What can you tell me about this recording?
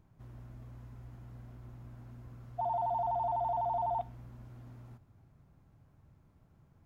Ringing Phone
House phone ringing in an open kitchen.